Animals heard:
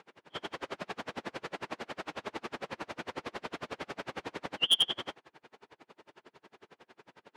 Veery